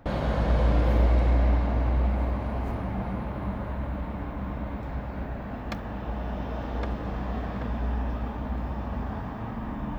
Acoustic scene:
residential area